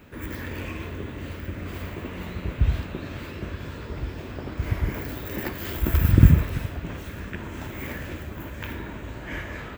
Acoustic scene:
residential area